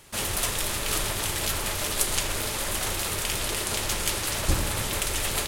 Date: 21st Feb 2013
It's late at night and it starts raining in Sevilla. It's been cloudy all day! There are some cars, vans and pedestrians around.
It may need a lo-cut filter to remove some subtle wind noises.
Es tarde por la noche y comienza a llover en Sevilla. ¡Ha estado nublado todo el día! Alrededor hay algunos coches, furgonetas y viandantes.
Puede necesitar un filtro paso alto que quite algunos sonidos sutiles de viento.
Zoom H4N, windscreen, millenium stand.